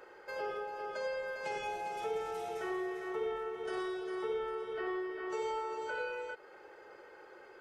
Spooky piano tune
Music I made in GarageBand for something called Victors Crypt. Use it to what you want.
I think this would be perfect for horror, creepy, scary stuff. Hope you like it.
fear, atmos, evil, phantom, frightful, film, terror, hell, bogey, haunted, scary, spooky, piano, suspense, delay, nightmare, ghost, sinister, Gothic, macabre, background-sound, terrifying, drama, dramatic, creepy, fearful, anxious, weird, horror, thrill